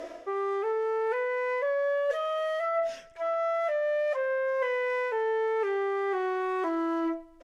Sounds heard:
wind instrument and woodwind instrument, musical instrument, music